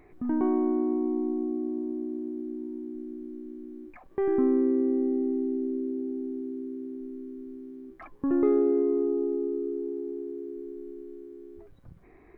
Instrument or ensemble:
electric guitar